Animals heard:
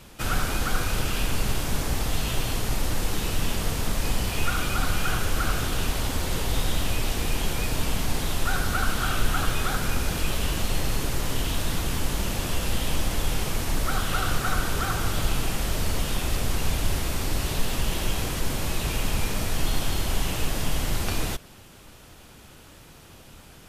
American Crow, Black-throated Green Warbler, Red-eyed Vireo, Tufted Titmouse